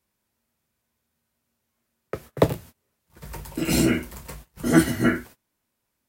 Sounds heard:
keyboard typing